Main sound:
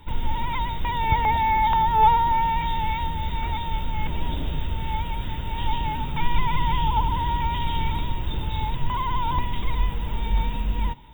mosquito